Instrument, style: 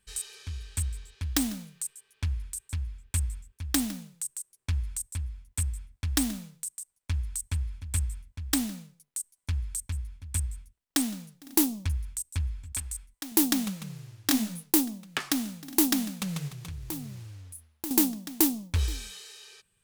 drum kit, hiphop